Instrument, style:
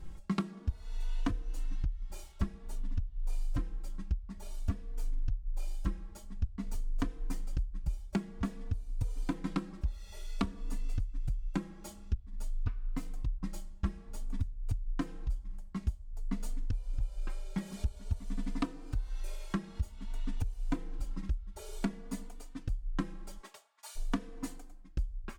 drum kit, soul